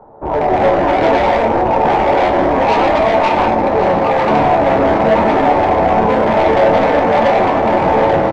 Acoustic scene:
subway station